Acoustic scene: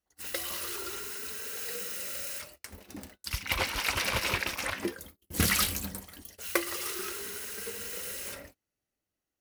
kitchen